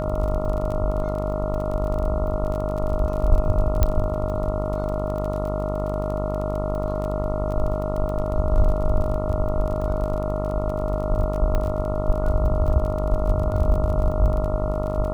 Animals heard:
Canada Goose